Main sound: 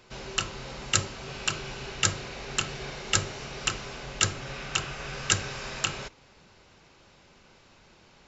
valve